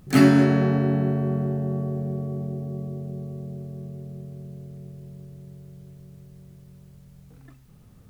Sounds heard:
acoustic guitar, strum, guitar, plucked string instrument, musical instrument, music